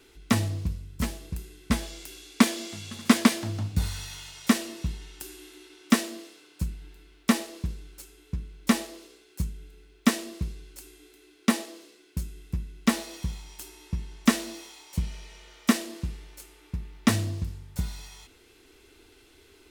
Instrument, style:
drum kit, rock